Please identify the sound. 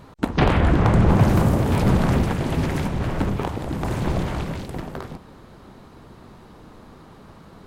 Rumbling Rocky sound
rock slide quake sound.
so i made this when making a video as an activity with some friend (nothing big probably not even going to be published publicly) and i decided i would put it up here after using some of the sound from this site.
i used a program called Audacity to edit multiple recordings together to achieve the right effect (in this cause a wall crumbling to the ground) i used a thunder recording as well as rocks hitting the ground some explosion sound and a gravely sound.
i didnt record any of the samples i use myself, here are the samples i used.
i dont believe i broke any copy right, said "You are free To sample, mash-up, or otherwise creatively transform this work"
crush, earth-quake, rock-slide, rocky, rolling, rumble, rumbling, shatter, thunder